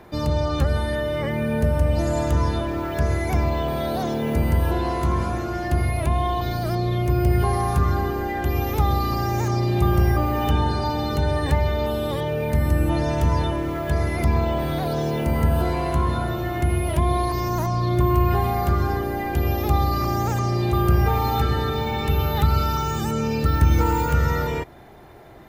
The Nightwalker
This one fades to silence at the end but you can still cut it and make it loopable.
For "derivatives" (in which we've used other people's sounds) find the links to check the original author's license.
epic, energy, Journey, motivational, uplifting, mystery, Challenge, Dynamic, travel, Quest, film, Pursuit, pounding, dramatic, game, adventure, bgm, Heroic, Powerful, action, Cinematic, suspense, Thrilling, fighting, battle, combat, boss